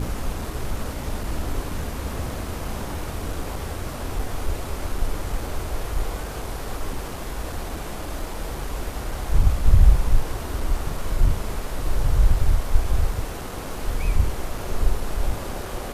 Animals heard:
Steller's Jay